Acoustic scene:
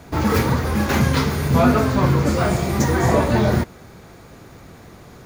cafe